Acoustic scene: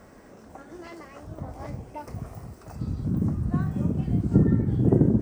residential area